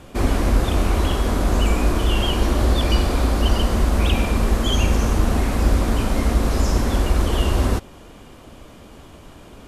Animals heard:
American Robin, Gray Catbird